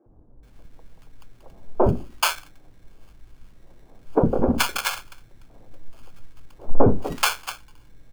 foley Cardboard Box Drop
Dropping cardboard box, different intensity.